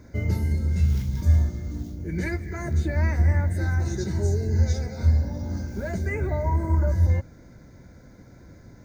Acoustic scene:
car